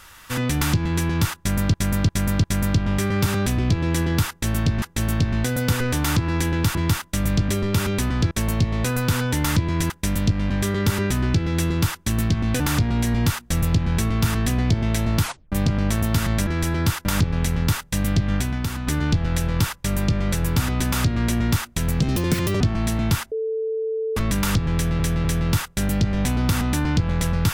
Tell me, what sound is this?
ElectroHouse Cheesy
Electrohouse track. Bit cheesy.
cheesy, bassline, electro-house, electro, bass, electrohouse, house, loop, electronic, synthline, beat, synth, drums